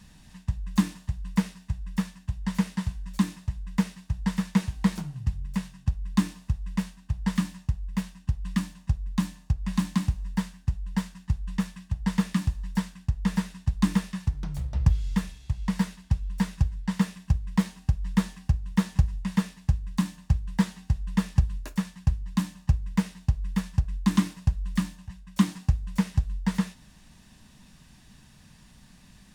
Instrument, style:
drum kit, rock